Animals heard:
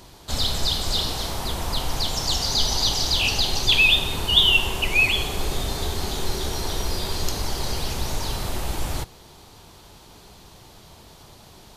Black-capped Chickadee, Black-throated Green Warbler, Chestnut-sided Warbler, Ovenbird, Scarlet Tanager